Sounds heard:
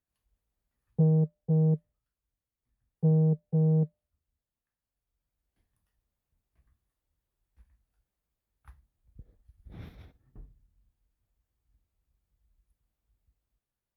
footsteps, phone ringing, wardrobe drawer open close